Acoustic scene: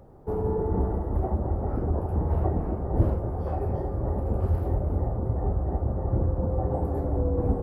bus